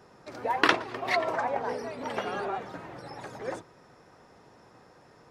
Skatepark competition atmos
Recorded at a skate competition at Port Macquarie Skate Park, teenage conversations, applaud and cheering after landing tricks, birds and skate sounds.